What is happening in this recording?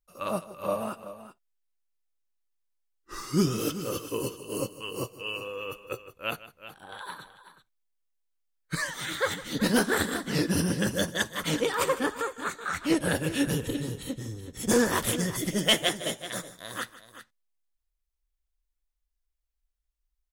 This series of evil laughs ranges from mad scientist to evil thug.